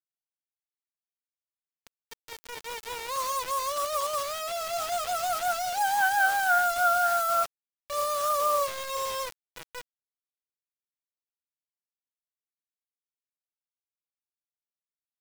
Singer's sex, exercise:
female, scales